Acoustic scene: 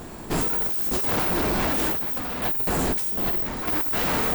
cafe